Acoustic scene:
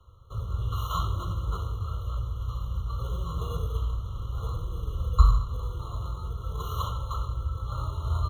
restaurant